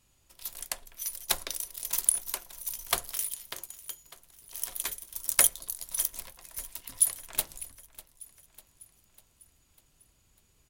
Sound of a lock. Sound recorded with a ZOOM H4N Pro.
Son d’une serrure. Son enregistré avec un ZOOM H4N Pro.